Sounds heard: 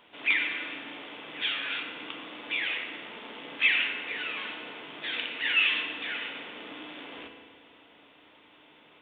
bird vocalization and bird call and bird song, bird, wild animals, animal